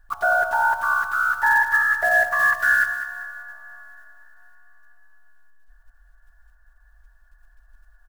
Weird phone tones through vocoder